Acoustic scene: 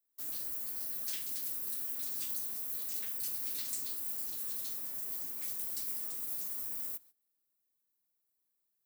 restroom